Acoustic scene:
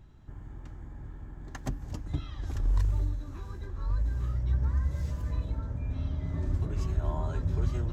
car